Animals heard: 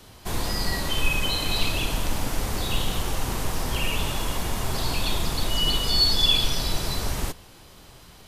Eastern Wood pewee, Hermit Thrush, Ovenbird, Red-eyed Vireo